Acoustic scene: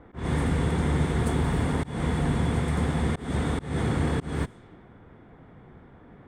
subway